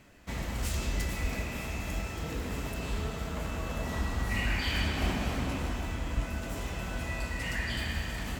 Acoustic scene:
subway station